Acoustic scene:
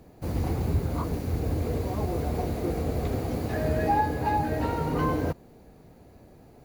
subway